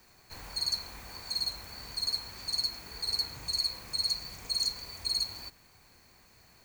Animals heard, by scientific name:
Gryllus campestris